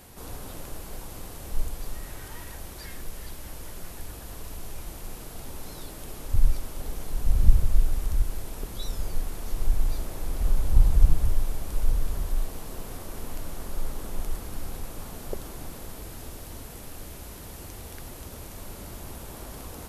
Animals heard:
Erckel's Francolin, Hawaii Amakihi, Hawaiian Hawk